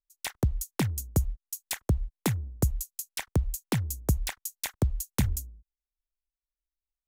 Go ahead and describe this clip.
Wheaky 1 - 82BPM
A wheaky drum loop perfect for modern zouk music. Made with FL Studio (82 BPM).
drum, zouk, beat, loop